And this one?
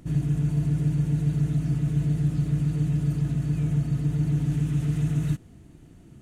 MUSTANG - EXT AMBIENCE MOTOR CONSTANT
Sportscar Mustang, Recorded on little village Street in the north of France
Mustang, Sports-car, Switch, Car, FX, Motor